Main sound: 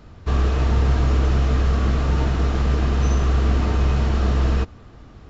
fan